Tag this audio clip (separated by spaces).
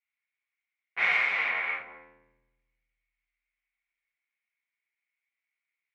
overdrive gabber hard saw-wave kick-drum percussion bass-drum hardstyle distortion f-sharp drum oneshot kick overdriven distorted bass saw hardcore kickdrum